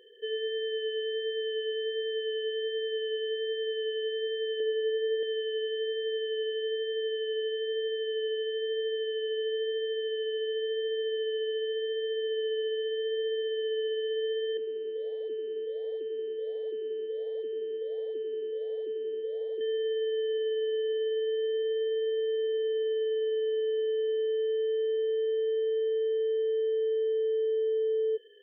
Long stereo sine wave intended as a bell pad created with Cool Edit. File name indicates pitch/octave.
bell, synth, multisample, pad